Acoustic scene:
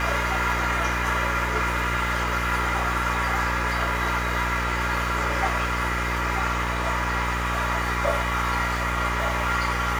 restroom